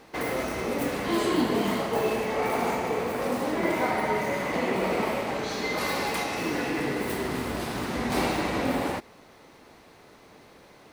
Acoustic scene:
subway station